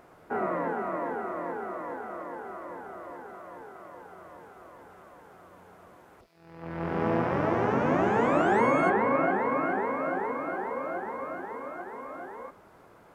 DRONE AND SPACE SOUNDS STYLOPHONE GEN X 03
Different sounds I got with different guitar pedals plugged in.
Gear used--
Soundsource:
SYLOPHONE GEX X 1
Pedals:
EHX Attack Decay
Zvex Lofi Junkie
Earthquaker Devices Space Spiral
EHX Nano POG
Recording:
Yamaha MG12/4
Focusrite Scarlet 2i2
artificial, drone, space